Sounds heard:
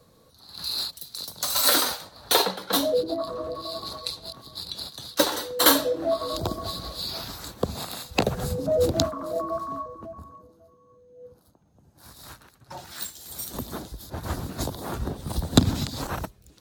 cutlery dishes, keychain, phone ringing